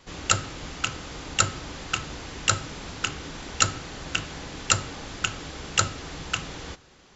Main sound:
valve